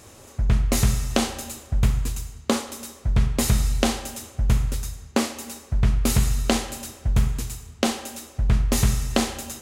Funk Shuffle E
Funk Shuffle 90BPM
beat, drum, funk, shuffle, swing